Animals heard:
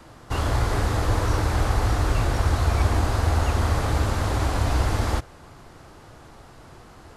Gray Catbird